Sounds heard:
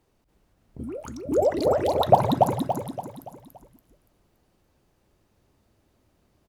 liquid